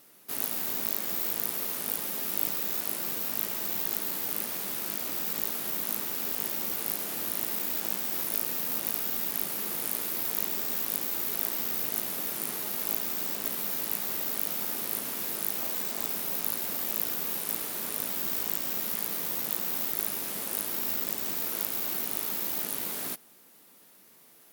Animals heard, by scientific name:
Metrioptera prenjica